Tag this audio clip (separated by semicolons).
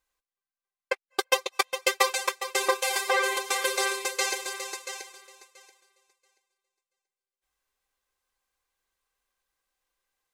this-just-in; news; newscast; music; special-bulletin